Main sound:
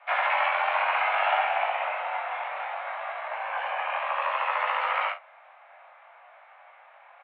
truck